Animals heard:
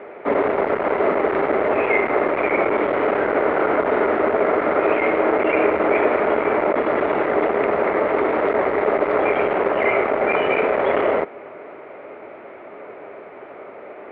American Robin